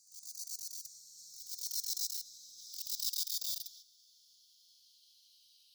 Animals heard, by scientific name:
Henicopsaltria eydouxii